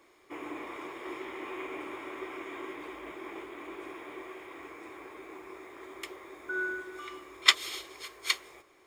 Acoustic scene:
car